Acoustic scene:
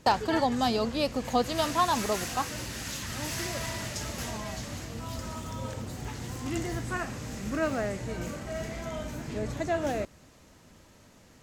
crowded indoor